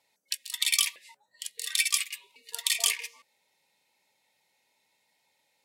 This sound is about coins falling inside vending-machine.
Technical: we used Zoom h4n for capture this sound and also we compression with noise reduction.